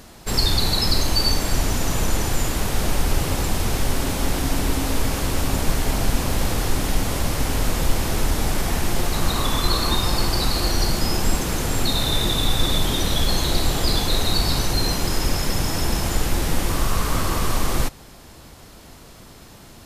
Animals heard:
Hairy Woodpecker, Winter Wren